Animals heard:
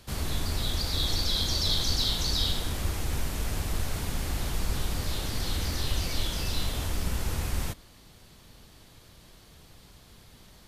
Ovenbird, Swainson's Thrush